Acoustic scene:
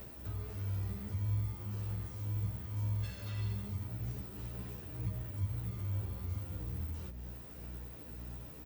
cafe